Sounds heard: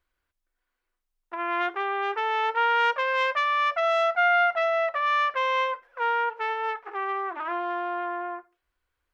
trumpet, brass instrument, musical instrument, music